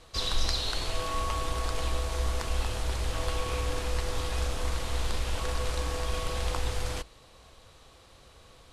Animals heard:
Eastern Wood pewee, Ovenbird